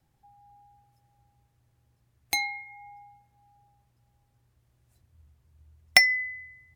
Wine glass tinkles
A variety of glass ding tones that could be sampled and played as a musical instrument, or wind chime, or as a simple sound effect.
clink, ding, glass, marimba, music, ping, ting, tone, wine, xylophone